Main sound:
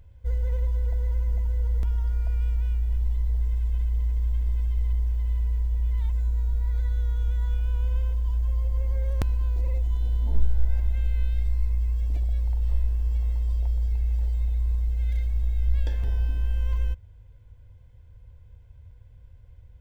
mosquito